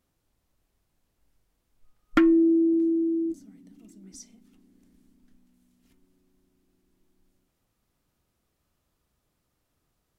14-07-29 Steel Tongue Drum
A steel tongue drum recorded with a Samson C02
drum, hand, idiopan, pan, percussion, Steel, tongue